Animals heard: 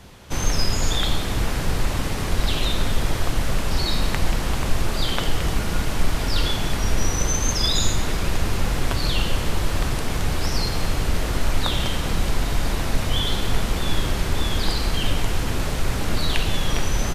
Black-throated Green Warbler, Blue Jay, Blue-headed Vireo